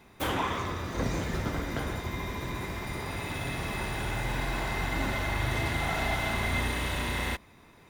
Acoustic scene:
subway station